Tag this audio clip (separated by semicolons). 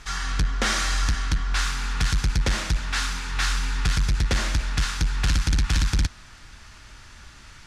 drum-loop; drums; metal